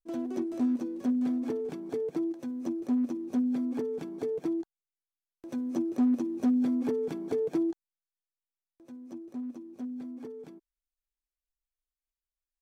two short guitar riffs (nylon strings) assembled together at random, then tweaked in several ways (repeated, changed tempo, pan, volume) to give the appearance of something that was made carefully.